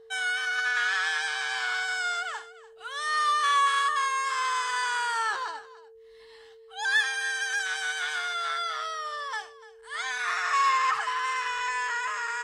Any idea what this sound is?
Evil/dark/painful. dying scream
hurt, female